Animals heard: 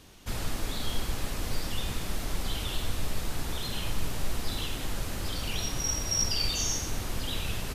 Black-throated Green Warbler, Red-eyed Vireo